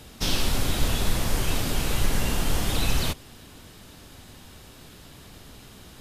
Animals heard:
Eastern Wood pewee, Ovenbird, Red-eyed Vireo